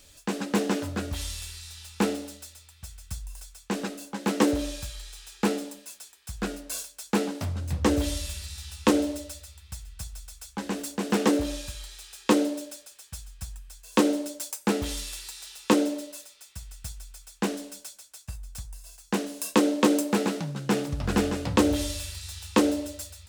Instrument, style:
drum kit, rock